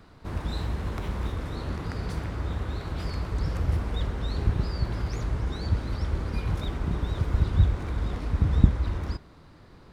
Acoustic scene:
park